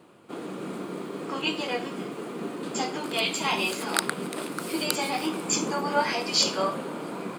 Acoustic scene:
subway